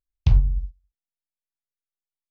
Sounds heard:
bass drum, drum, percussion, musical instrument, music